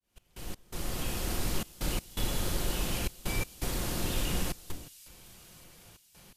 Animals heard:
Red-eyed Vireo